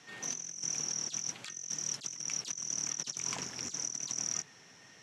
Hummingbirds buzzing near a feeder.